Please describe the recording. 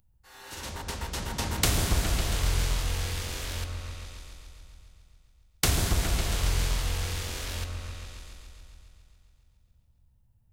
Cinematic Rise-and-Hit 03
Cinematic Rise-and-Hit sound.
impact, rise-and-hit